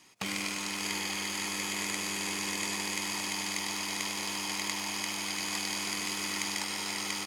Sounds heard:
power tool, tools